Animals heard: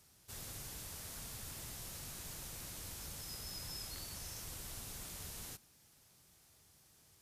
Black-throated Green Warbler